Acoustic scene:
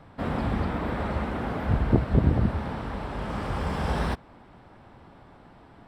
residential area